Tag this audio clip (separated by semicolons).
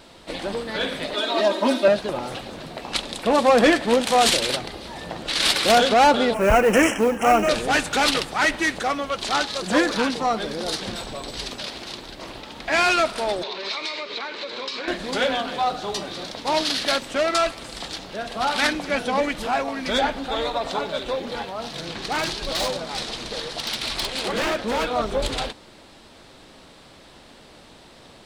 soundsfromdenmark; streetsounds; venders